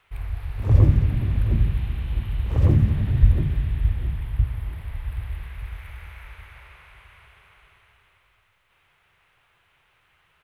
a jellyfish swims in the sea